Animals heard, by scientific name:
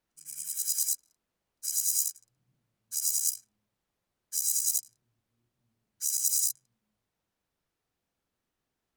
Chorthippus jacobsi